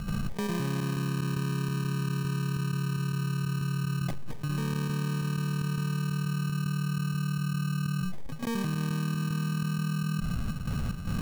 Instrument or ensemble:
electric guitar